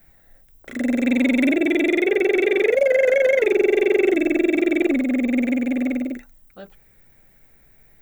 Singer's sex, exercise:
female, arpeggios